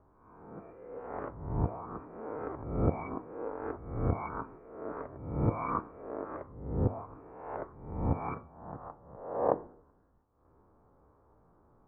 inflating-tires
On the recording you will hear small tire inflated by the pump.